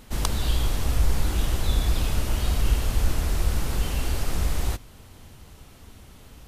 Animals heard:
Red-eyed Vireo